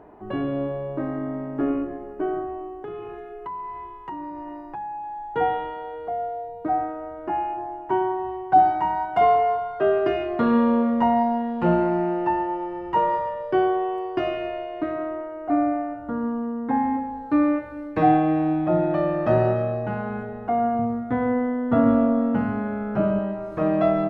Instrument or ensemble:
solo piano